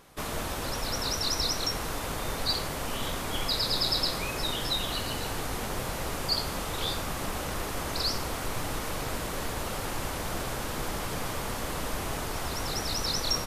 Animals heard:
Dusky Flycatcher, Fox Sparrow, MacGillivray's Warbler